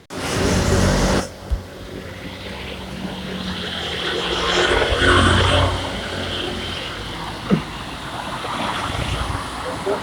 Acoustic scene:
street